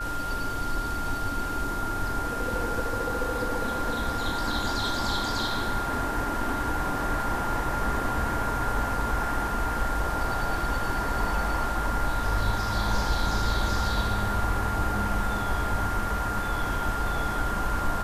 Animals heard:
Blackburnian Warbler, Blue Jay, Dark-eyed Junco, Ovenbird, Pileated Woodpecker